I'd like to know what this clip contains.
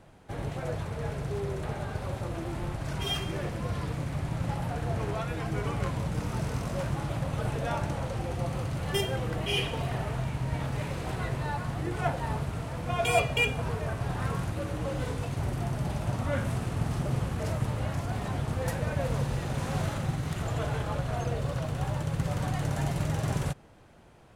street Haiti active could be market steps people3 +motorcycle engines idle
street Haiti active could be market steps people +motorcycle engines idle